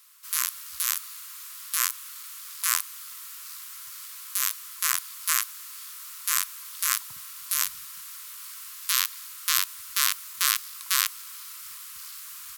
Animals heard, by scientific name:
Poecilimon veluchianus